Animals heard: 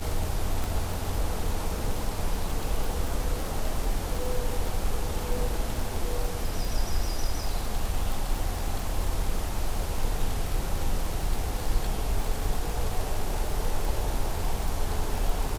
Mourning Dove, Yellow-rumped Warbler